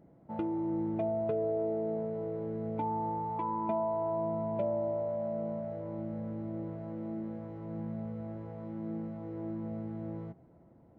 A short sci-fi motive inspired by the beauty of the Universe!
The 2.0 version of this track (mastered and added some additional effects for more lush and deep sound) can be found in the "night across the stars (2 versions)" pack.